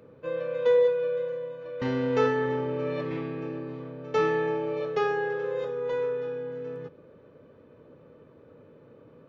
PianoAbstract ubik
I wrote and designed this little "abstract-piano" piece exclusively for TheFreeSoundProject. Haven't seen too many abstract-type piano sounds out there, maybe I'm just weird like that, lol.. Merry Christmas & a Happy New Year to all - 2007!